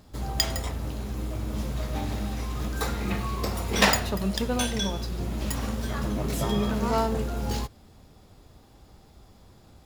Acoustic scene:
restaurant